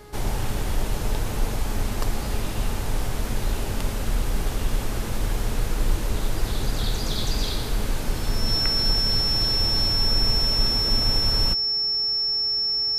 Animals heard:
Ovenbird, Red-eyed Vireo